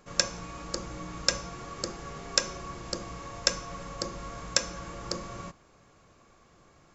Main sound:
valve